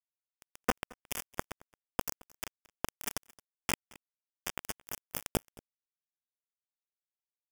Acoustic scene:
bus